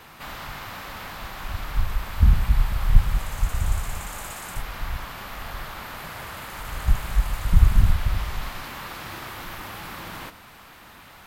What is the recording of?
wind in the autumn forest - front
autumn-forest, forest, nature, sound, strong-wind, trees, wind, woods